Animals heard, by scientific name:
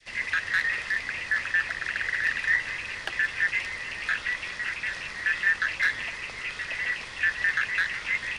Boana bischoffi, Sphaenorhynchus surdus